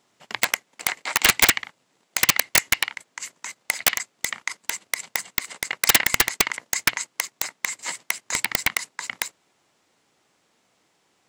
Palette Knife scraping paint from a Palette